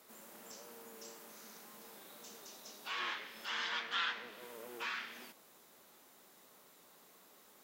20151113 03.forest.jays
Harsh Jay callings and forest ambiance with many singing birds and buzzing insects. This sample was recorded right below the crown of Pinsapo de las Escaleretas monumental tree, at 1000 m above the sea on Sierra de las Nieves Natural Park (Ronda, S Spain) during an unusually warm autumn. Sennheiser MKH60 + MKH30 into Shure FP24 preamplifier, PCM M10 recorder. Decoded to Mid-side stereo with free Voxengo VST plugin.
ambiance, autumn, birds, field-recording, forest, garrulus-glandarius, insects, Jay, mountains, nature, south-spain